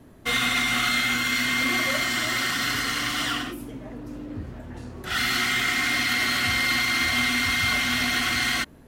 Espresso Machines
These are the noises of a coffee grinder followed by an espresso machine.